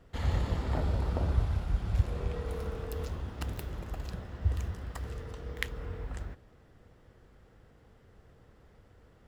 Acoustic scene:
residential area